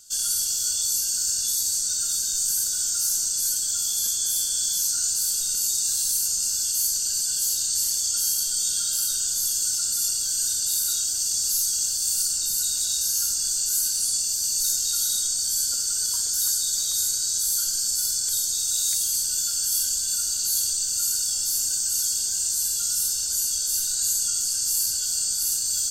A field-recording of the night sound in the amazonian jungle
insects, Jungle, Athmo, nature, ambient, night